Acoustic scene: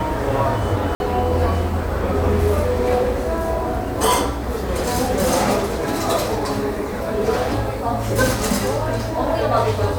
cafe